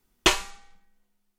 Ludwig Snare Drum Rim Shot
Drum, Ludwig, Shot, Snare, Rim